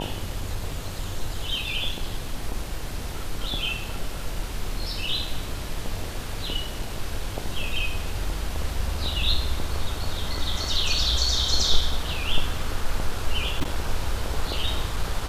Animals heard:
Black-and-white Warbler, Blue Jay, Ovenbird, Red-eyed Vireo